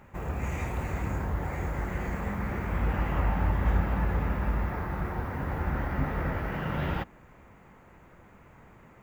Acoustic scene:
residential area